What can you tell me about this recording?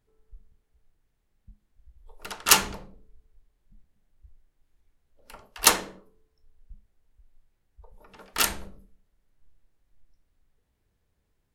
Locking Door 2
Locking the door.
door, lock, locking, locking-door